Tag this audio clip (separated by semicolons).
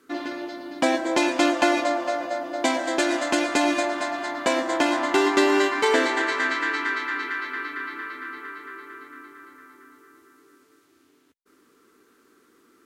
keys; synth; loop; trance; melody